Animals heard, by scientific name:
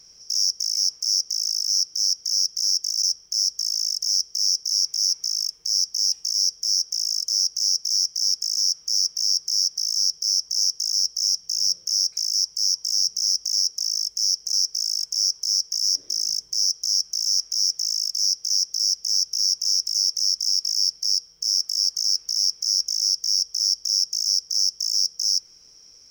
Eumodicogryllus bordigalensis